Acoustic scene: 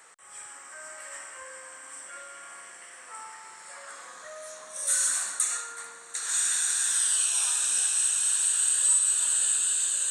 cafe